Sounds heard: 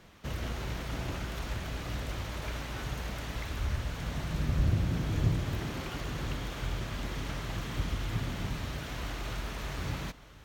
thunder, rain, water, thunderstorm